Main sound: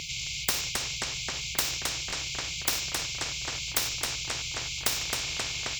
valve